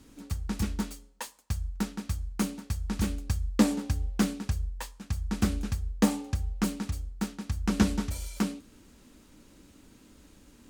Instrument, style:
drum kit, rock